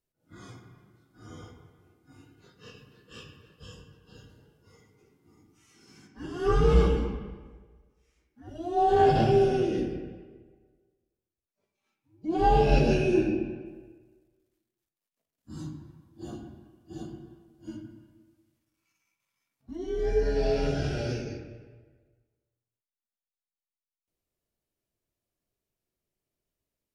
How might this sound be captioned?
FP Monster
Breathing, grunting, roaring of a monster. Voice through long plastic pipe.
cartoon, roars